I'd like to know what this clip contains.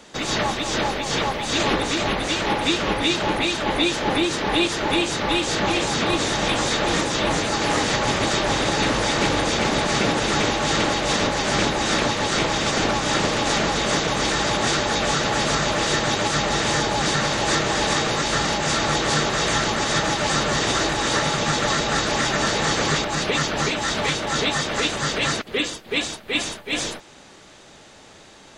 hanstimm MACHINE sound IMPROV
I love being contrained by minimalistic restraints when improvising. I was enjoying hanstimm's machine sounds so , using only the loop function of this site, I made an improvisation using his 'machine' pack.
hanstimm, machine, improv, minimal